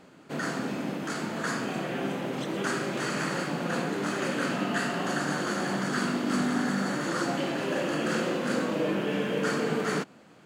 group of people singing accompanied with castanets and mandolins, as they passed along a narrow street in old-town Seville. Some bird chirps, voices, church bells and city rumble in background. Recorded from my balcony using an Audiotechnica BP4025 stereo mic (perpendicular to the street's long axis), Shure FP24 preamp, Olympus LS10 recorder
ambiance, castanet, field-recording, folklore, mandoline, seville, south-spain, spanish, voice